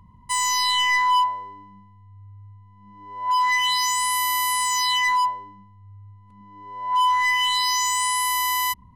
Sweep Tone
Sounds a bit like your radio...
Made using Audacity, the tone was given various effects to make it was it is now.
Somewhat not the best, but it's something I created in 5 minutes. So it shows what little, or much you can do... You decide.